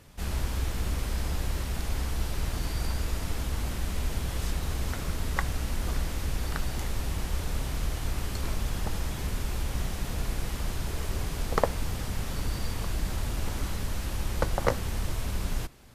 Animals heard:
Black-throated Green Warbler